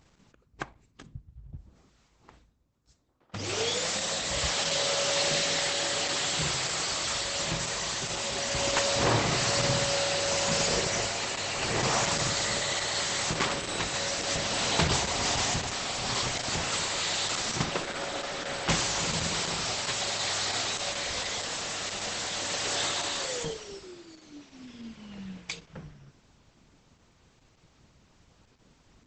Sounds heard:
footsteps, vacuum cleaner